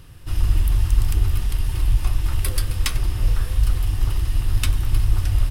Recording of the fire crackling in fireplace in early spring mid-afternoon.
Recorded with Zoom H1
No eq or effects added. Recording levels normalized in Sound Forge Pro.
Enjoy!